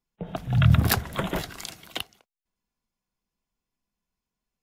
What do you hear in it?
Some sounds designed from only animal sounds for a theatre piece i did.
gore, sound-design, hit, kick, stinger, horror, Animal, game, cinematic, boom, low